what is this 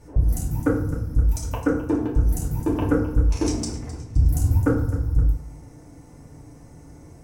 This is just the rhythmic part of this sound:
provided here separately in case anyone wants to use it or process it further.
All sounds heard on this loop are processed versions of these sounds:
The loop was assembled from 2 different smaller loops and processed further with a combination of filtered delays, granular processing and reverb.